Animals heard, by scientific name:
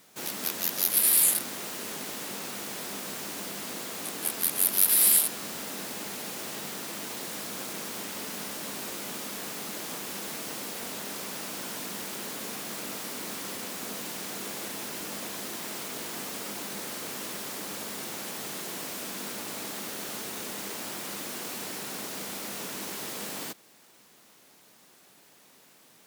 Chorthippus dorsatus